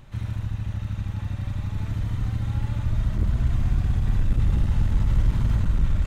the sound of riding on a bonneville speedmaster motorcycle, such wind